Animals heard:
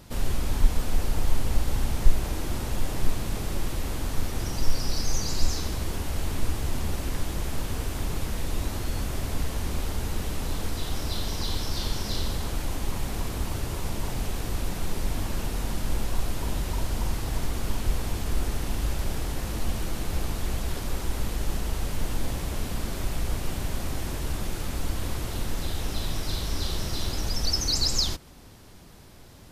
Chestnut-sided Warbler, Eastern Wood pewee, Ovenbird